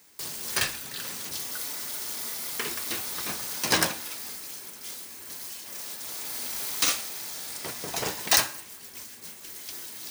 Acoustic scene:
kitchen